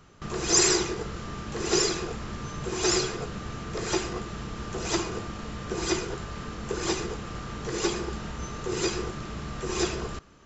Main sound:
slide rail